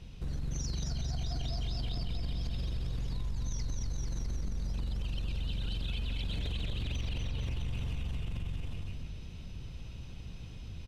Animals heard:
Hawaii Amakihi, House Finch, Warbling White-eye